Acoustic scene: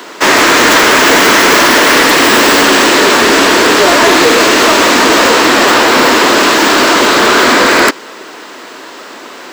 street